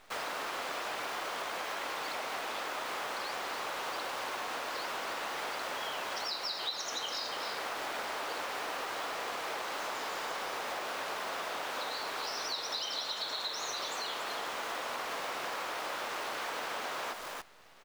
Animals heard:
Dusky Flycatcher, Fox Sparrow